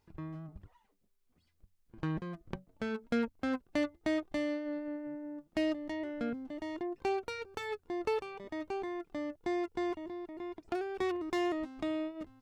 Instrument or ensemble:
acoustic guitar